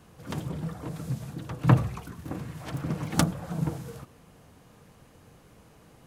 Oar Hinges On Rowboat
recorded at Schuyler Lake near Minden, Ontario
recorded on a SONY PCM D50 in XY pattern